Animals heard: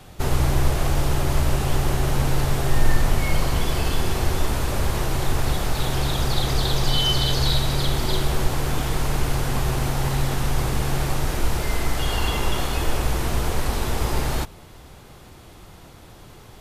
Hermit Thrush, Ovenbird